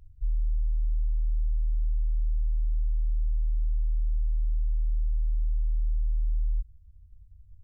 Deep Bass 01
An 8 second deep bass, highlight at 20 hz to 30 hz, with a rapid fade in and out. Made from a sine / sinusoid wave, 2 octave below C4 (at C2).
Useful for bass / sub / woofer effect.
sub, bass, deep, 30hz, 20hz, C2, sine, loop, sinusoid, rumble, woofer